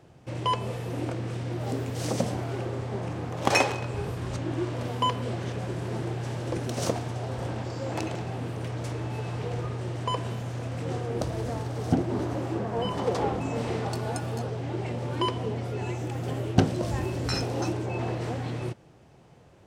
grocery store ambience 2
A clip of grocery store ambience, featuring the sound of self-service check-out.
receipt-printer-sound, cash-register